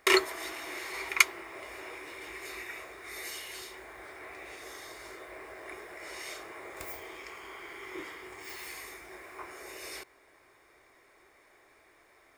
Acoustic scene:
car